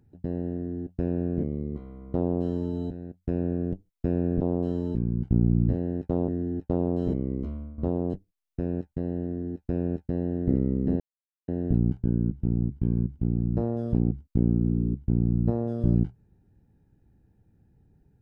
Song3 BASS Fa 4:4 80bpms
80, Bass, Chord, Fa, HearHear, beat, blues, bpm, loop, rythm